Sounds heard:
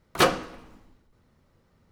microwave oven, domestic sounds and home sounds